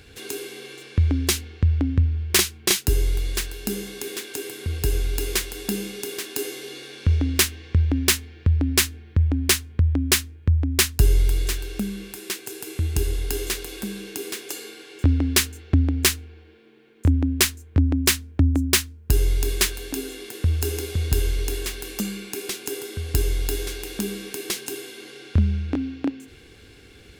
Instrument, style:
drum kit, latin